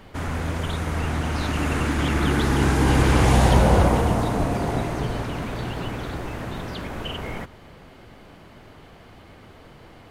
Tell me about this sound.
A car passing on a dirt road in the woods with a river close by and birds chirping